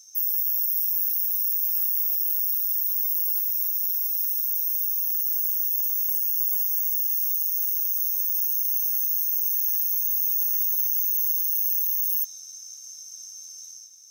Recorded early September 2016, midnight, Kashiwa, Japan. Equipment: Zoom H2N on MS stereo mode.